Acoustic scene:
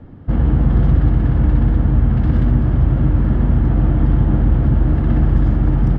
bus